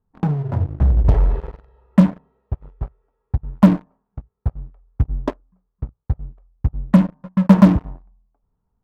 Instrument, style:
drum kit, blues